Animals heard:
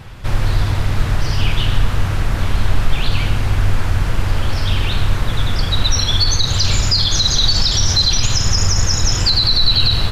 Ovenbird, Red-eyed Vireo, Winter Wren